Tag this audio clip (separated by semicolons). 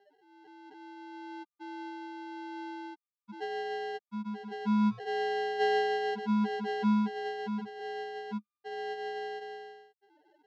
harmonics; guitar